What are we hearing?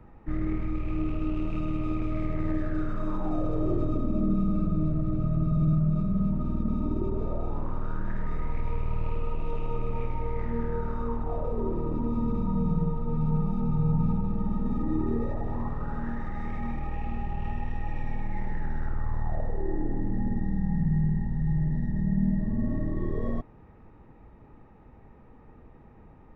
a kind of pad or drone, texture... I don't know.... close your eyes and travel through space!
4 Synthesizers used... subtractive synthesis, fm synthesis, some effects....